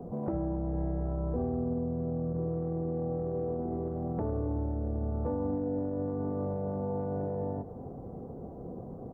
Flash piano ambient
I self composed this thing of The Flash on piano
ambient, background, cinematic, drama, dramatic, film, movie, piano, sad, soundtrack, sountracks, suspense, tragedy